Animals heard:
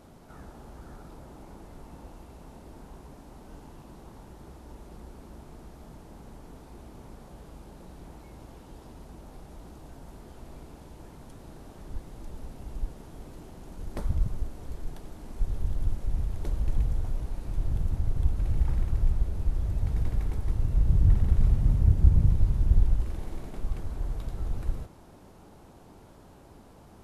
American Crow, Red-winged Blackbird